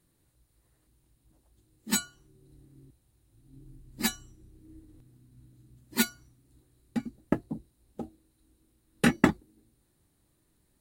Some metal "shing" sounds, great for picking up swords or large knives. Created with a large, sharp chef's knife and a wooden cutting board. Recorded at close range in a relatively anechoic closet.
sword, sharpen, ring, steel, shing, sheath, draw, scrape, knife